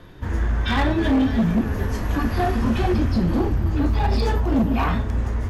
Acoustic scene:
bus